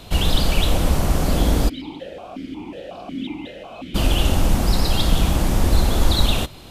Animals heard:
Hermit Thrush, Red-eyed Vireo